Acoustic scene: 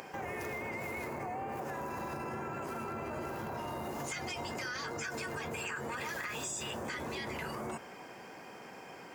car